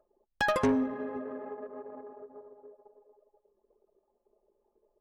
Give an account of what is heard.
Generic unspecific arftificial sound effect that can be used in games to indicate some action was sucessfully fulfilled
effect, game, jingle, sucessful